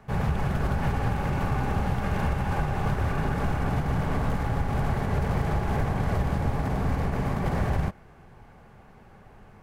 Car Strong Wind Noise
Recorded with a Sony digital voice recorder, model ICDUX560.
blow, blowing, car, gusting, intense, loud, strong, travel, vehicle, wind